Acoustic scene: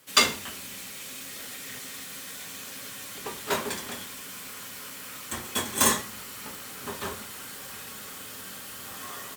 kitchen